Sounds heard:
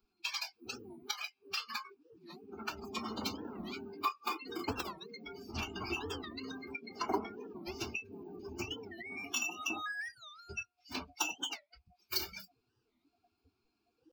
cutlery dishes, microwave, phone ringing